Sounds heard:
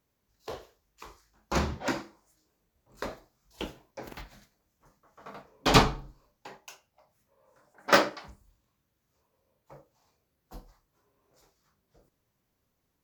door open close, footsteps